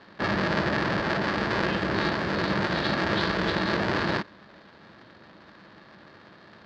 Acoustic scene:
park